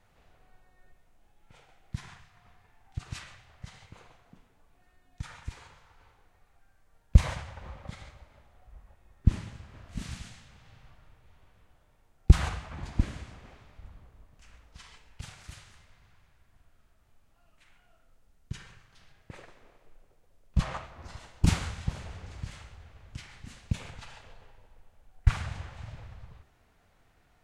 Rifles and Cannons, Farther Off
Recorded at a US Civil War re-enactment, Oregon, USA, 2012. Black powder rifles, cannons, almost a full battle. Lots of range. Recorded about a football length from the action with a Tascam DR-08.